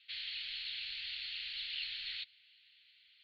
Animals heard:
Erckel's Francolin